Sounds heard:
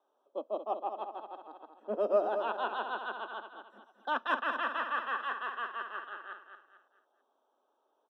laughter, human voice